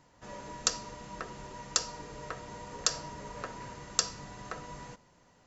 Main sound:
valve